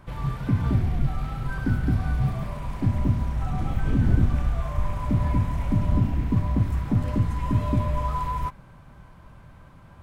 South American musicians playing at The Mound, Edinburgh. Soundman OKM > Sony MD > iRiver H120